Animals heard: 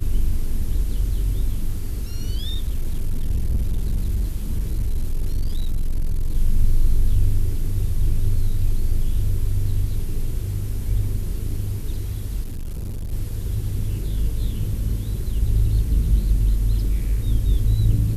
Eurasian Skylark, Hawaii Amakihi